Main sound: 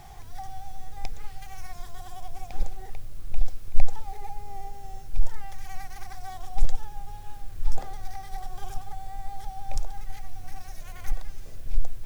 mosquito